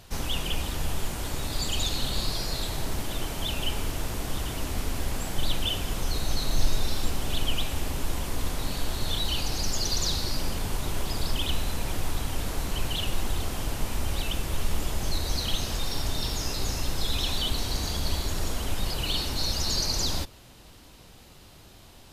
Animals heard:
Black-capped Chickadee, Black-throated Blue Warbler, Chestnut-sided Warbler, Common Yellowthroat, Indigo Bunting, Red-eyed Vireo